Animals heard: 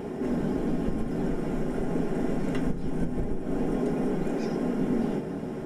Hawaii Amakihi